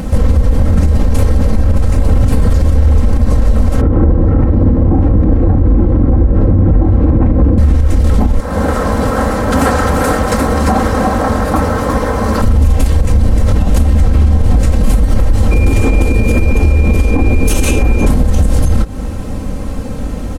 passenger wagon 20130329 1
Sound in the passenger wagon. Railway between Omsk and Novosibirsk. This is velvet track.
Recorded: 29-03-2013.
train, railway, passenger-wagon, trip, wagon, travel, noise, rumble